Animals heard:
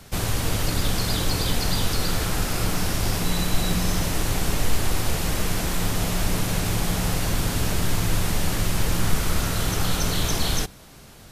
Black-throated Green Warbler, Ovenbird